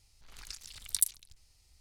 rubber anti stress ball being squished
recorded with Rode NT1a and Sound Devices MixPre6